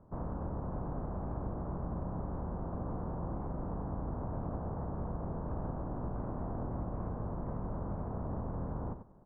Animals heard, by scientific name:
Psaltoda plaga